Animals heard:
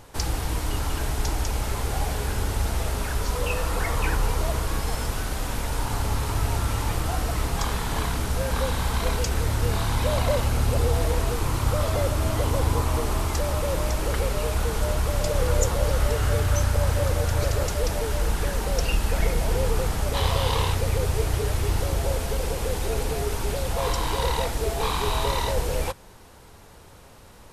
Red-eyed Dove, Ring-necked Dove